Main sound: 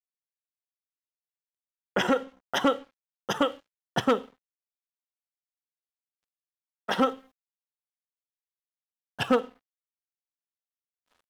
cough